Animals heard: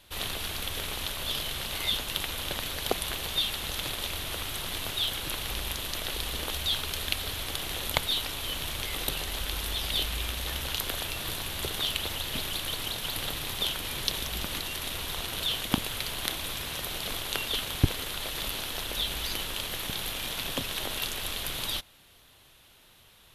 Hawaii Amakihi